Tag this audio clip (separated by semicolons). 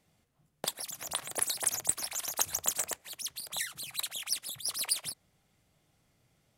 France; school; Paris; recordings